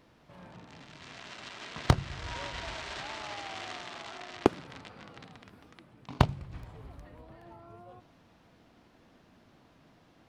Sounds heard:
fireworks, explosion